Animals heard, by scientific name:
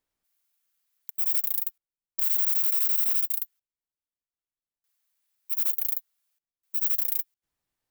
Platycleis affinis